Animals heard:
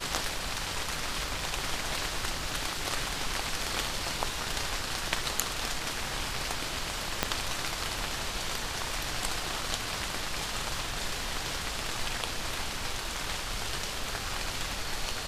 Black-throated Green Warbler